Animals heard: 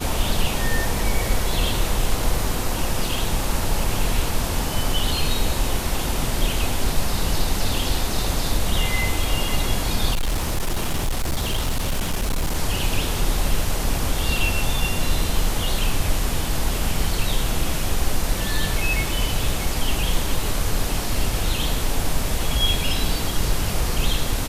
Hermit Thrush, Ovenbird, Red-eyed Vireo